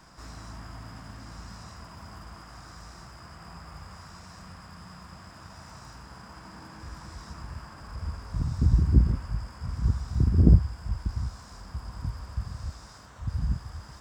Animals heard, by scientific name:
Neotibicen robinsonianus